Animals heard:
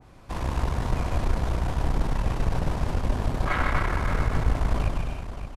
Great Blue Heron